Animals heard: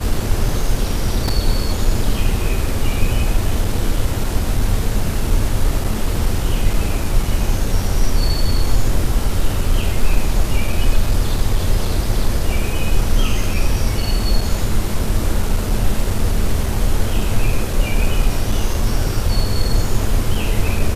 American Robin, Black-throated Green Warbler, Ovenbird